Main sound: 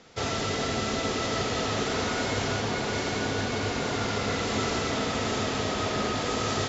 fan